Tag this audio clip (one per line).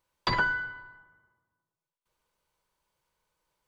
game
menu
pause
piano
videogame